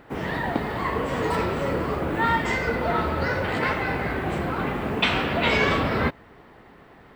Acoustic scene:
residential area